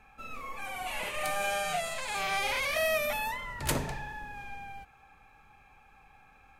door squeaky
This is a sound of opening and closing a creaking door. The microphone was kept close to the ground, so the handle's noise isn't included in this recording.
door, wooden, old, close, closing, wood, lock, creak, noise, open, gate, slam, shut, handle, squeak, squeaky